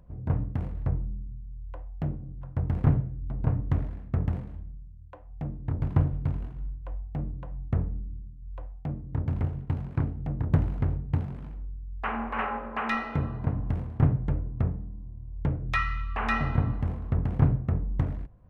War Drums 2
This is my improv at the keyboard sped up to 210 bpm and processed through the Vita virtual synthesizer as "Soundtrack Percussion".
210-bpm, drum, drums, ethnic, improvised, percussion, percussive, rhythm, synth, synthesizer, war